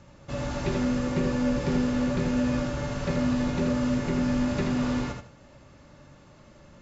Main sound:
slide rail